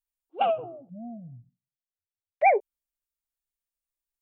I just squeezed a rubber bath toy mermaid and lowered the speed. the last voop the duplicated whoosh sound after the first voop but amplified and higher pitch. so yeah. It kind of sounds like a laser being shot or something
boop, laser-gun